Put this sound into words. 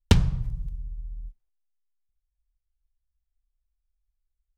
Kick Of God Wet 024
set, pack